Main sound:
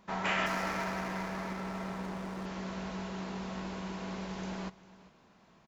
pump